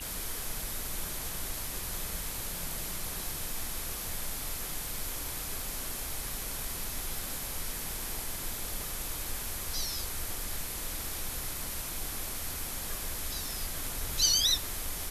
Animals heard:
Erckel's Francolin, Hawaii Amakihi